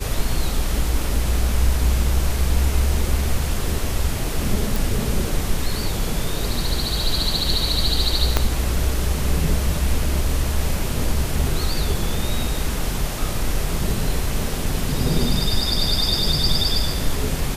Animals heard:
Eastern Wood pewee, Pine Warbler